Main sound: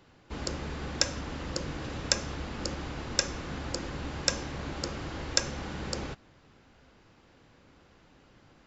valve